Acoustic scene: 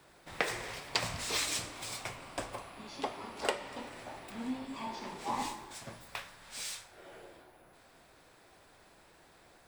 elevator